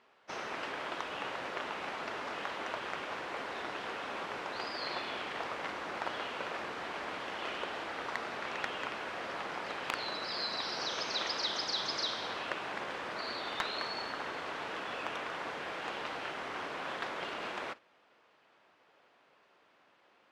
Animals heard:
Black-throated Blue Warbler, Eastern Wood pewee, Ovenbird, Red-eyed Vireo